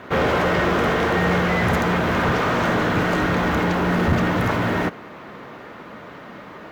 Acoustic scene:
residential area